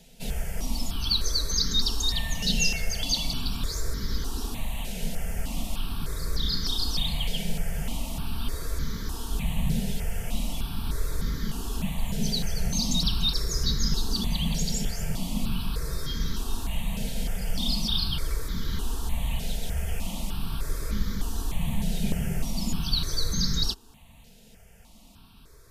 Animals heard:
Hermit Thrush, Indigo Bunting, Mourning Warbler, Red-eyed Vireo